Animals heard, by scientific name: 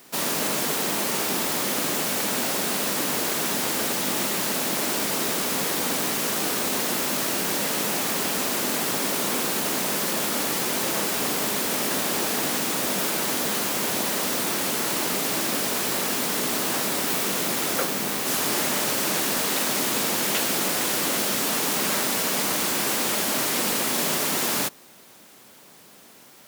Stenobothrus fischeri